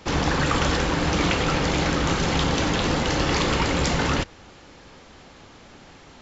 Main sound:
pump